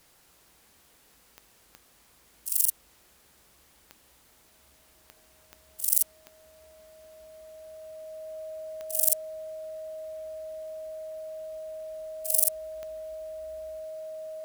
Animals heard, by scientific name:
Euchorthippus declivus